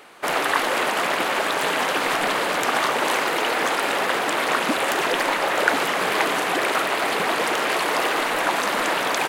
waterflow loop
to my surprise I found that vivid rushing watersound seems to be loopable at any moment of the recording. (recording 3 of 3)
creek, nature, finland, liquid, stream, river, relaxing, water